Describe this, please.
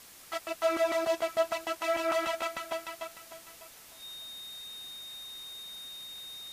THE REAL VIRUS 02 - SINETOPIA LFODELAYS 100 BPM - E5
This is what happens if you put two sine waves through some severe filtering with some overdrive and several synchronized LFO's at 100 BPM for 1 measure plus a second measure to allow the delays to fade away. All done on my Virus TI. Sequencing done within Cubase 5, audio editing within Wavelab 6.